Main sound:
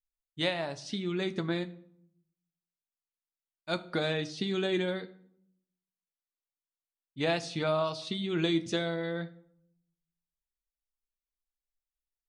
speech